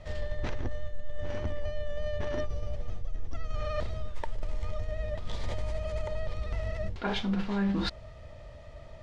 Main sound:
mosquito